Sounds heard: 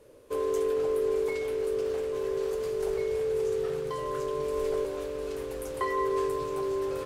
rain, chime, water, bell